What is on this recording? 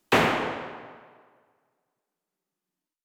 Large Dark Plate 01
Impulse response of a large German made analog plate reverb. This is an unusually dark sounding model of this classic 1950's plate. There are 5 of this color in the pack, with incremental damper settings.
Impulse, IR, Plate, Response, Reverb